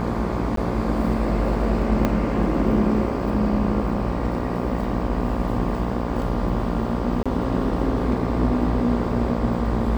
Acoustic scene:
residential area